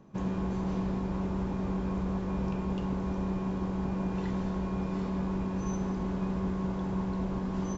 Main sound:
pump